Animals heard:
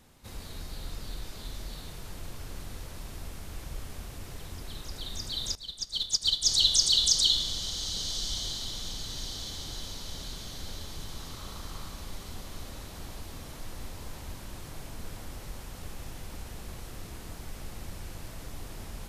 Hairy Woodpecker, Ovenbird